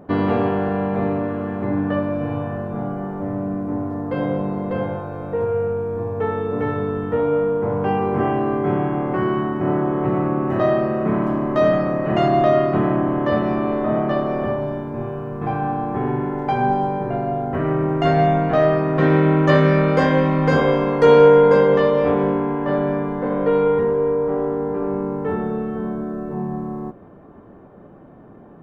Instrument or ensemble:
solo piano